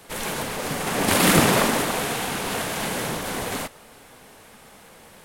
One am record in Odessa, Ukraine. It was a good time there))